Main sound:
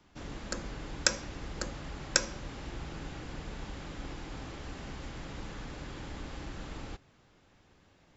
valve